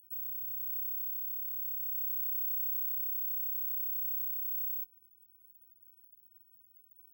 Tube TV Buzz
A tube TV turning on and emitting buzz.
tv, turning, hum, buzz, tube